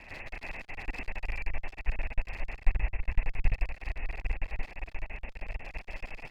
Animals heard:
Black-throated Green Warbler